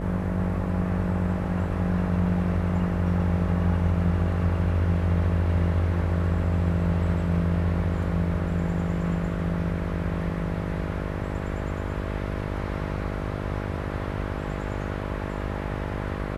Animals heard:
Black-capped Chickadee, Northern Flicker